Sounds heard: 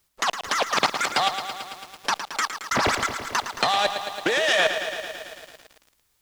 scratching (performance technique), musical instrument, music